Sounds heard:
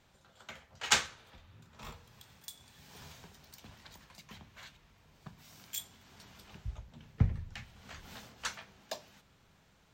door open close, keychain, light switch